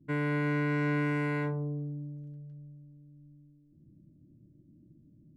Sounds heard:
bowed string instrument, musical instrument, music